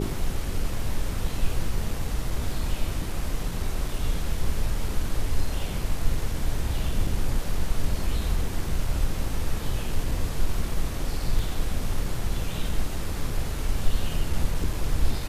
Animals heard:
Red-eyed Vireo